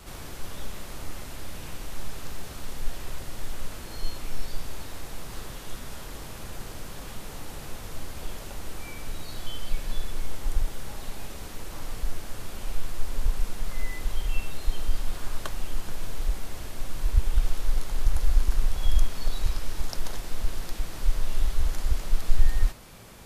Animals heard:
Hermit Thrush